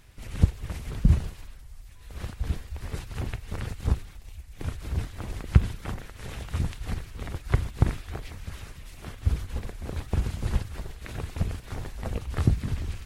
Live recording of fluffing and rubbing a piece of cloth.
cloth, field-recording, rustling